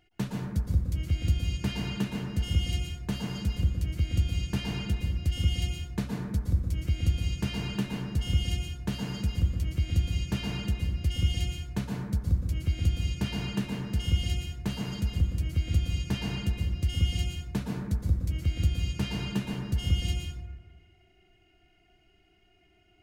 Jazzy Hip-Hop Instrumental Beat 2
My second hip hop jazz loop, plz check out my first loop too!
This was solely composed by myself and can be used for any purposes.
beats, Drum, Hop, horn, instrumental, jazz, Loop, Rap